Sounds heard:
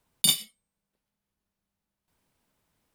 cutlery and silverware, dishes and pots and pans, domestic sounds and home sounds